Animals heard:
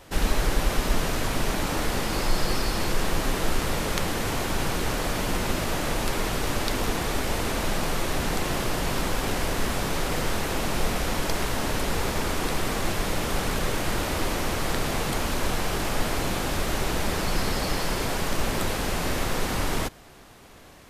Yellow-rumped Warbler